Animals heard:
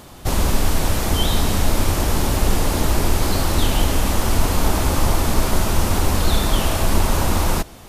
Red-eyed Vireo